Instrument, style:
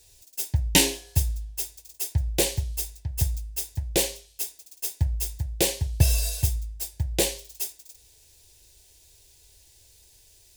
drum kit, hiphop